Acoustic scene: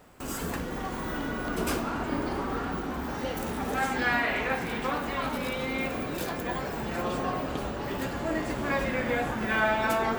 cafe